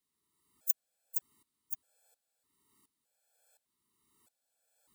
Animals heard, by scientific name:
Eupholidoptera smyrnensis